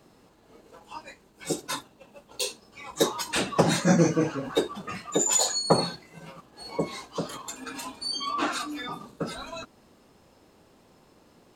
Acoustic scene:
kitchen